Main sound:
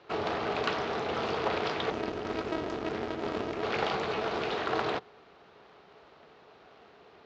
pump